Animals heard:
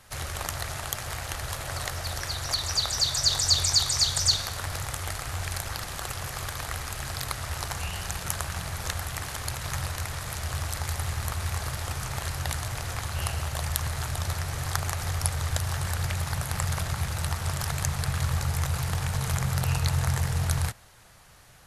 Ovenbird, Veery